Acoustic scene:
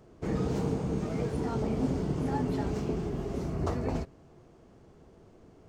subway